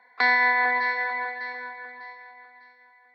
Lead Hit B
These sounds are samples taken from our 'Music Based on Final Fantasy' album which will be released on 25th April 2017.
Music-Based-on-Final-Fantasy, Lead, Sample, Hit, Synth, B